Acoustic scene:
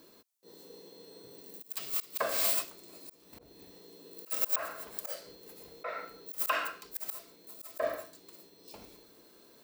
kitchen